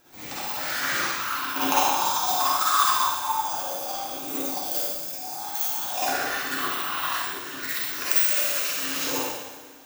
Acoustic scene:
restroom